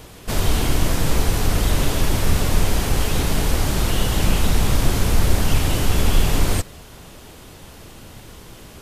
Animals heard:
Blackburnian Warbler, Red-eyed Vireo